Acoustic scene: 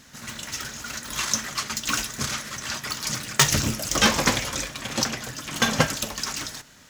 kitchen